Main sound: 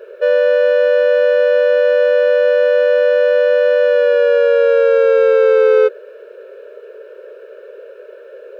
crying